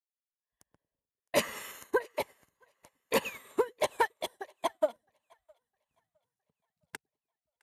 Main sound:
cough